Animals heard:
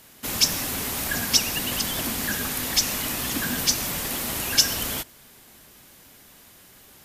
Green-winged Pytilia